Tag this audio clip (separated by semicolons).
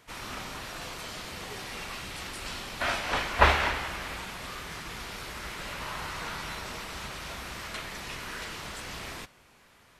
courtyard; ambience; engine; people; field-recording; poznan; car; poland; voices